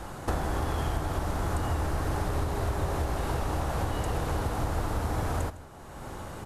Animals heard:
Blue Jay